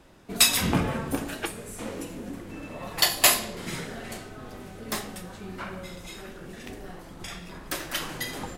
AC Alicante Breakfast
Recorded with a zoom H5 over breakfast at around 9am during breakfast in the Hotel AC Alicante